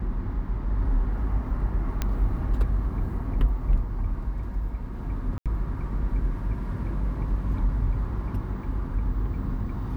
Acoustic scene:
car